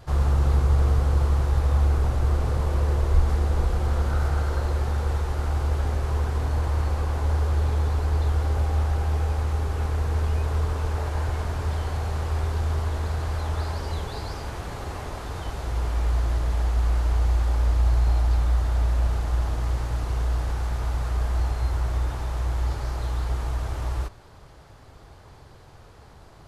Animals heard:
Black-capped Chickadee, Common Yellowthroat